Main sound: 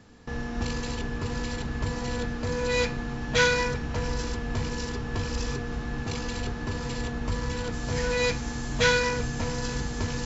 slide rail